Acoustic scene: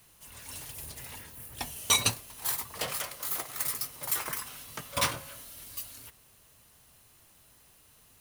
kitchen